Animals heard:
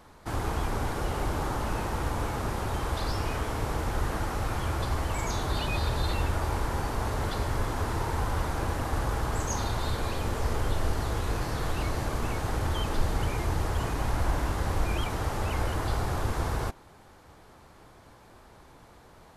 American Robin, Black-capped Chickadee